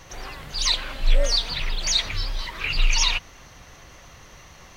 low sound of footsteps on a wooden catwalk, with bird (Warbler, Sparrow, Coot, Starling) calls in background. If you pay attention you'll notice passers-by are bird watchers (ha ha)